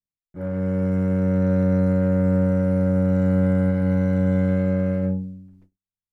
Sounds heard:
bowed string instrument, musical instrument, music